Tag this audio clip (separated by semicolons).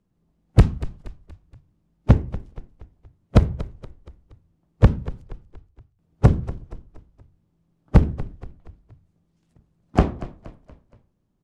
bass; boom; kick; low; thud; thump